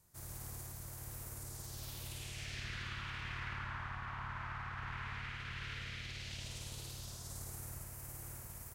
stereo sweeping filter over noise waveforms
electro, film, backgroung, illbient, score, experiment, sci-fi, drone, sweep, strange, ambient, texture, atmosphere, noise, ambience, weird, soundscape, soundeffect, fx, soundtrack, suspence, pad